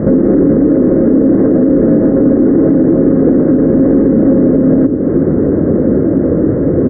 Fluoresent Light Hum and Refrigerator
This is a recording of an office refrigerator in a room with fluorescent lights. It was recorded with a Sennheiser ME66 and a Tascam DR-60D.
fluorescent, fluorescent-light, fridge, hum, light, lights, refrigerator